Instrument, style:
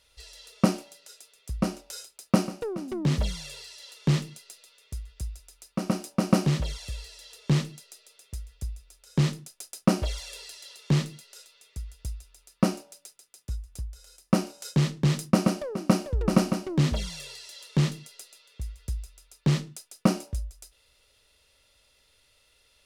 drum kit, rock